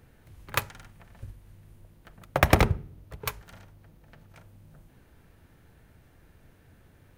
Telephone hang off in different ways
hang-off, phone, telephone